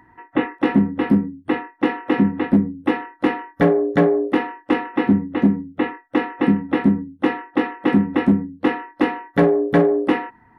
Ethnic Drum Loop - 6
Ethnic hand drum loop.